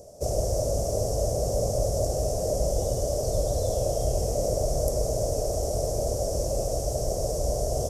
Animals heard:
Veery